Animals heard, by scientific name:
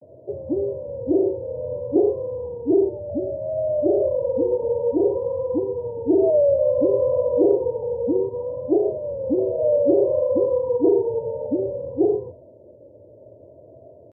Leptodactylus labyrinthicus, Leptodactylus podicipinus, Physalaemus albonotatus